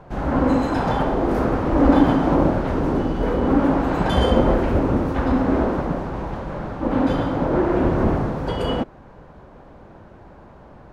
GGB A0216 under north approach
Ambient recording of the Golden Gate Bridge in San Francisco, CA, USA from underneath the northern (Marin) approach: car music. Recorded October 18, 2009 using a Sony PCM-D50 recorder's internal mics and windscreen.